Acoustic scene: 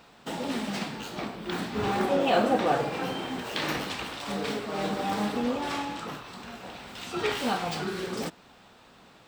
crowded indoor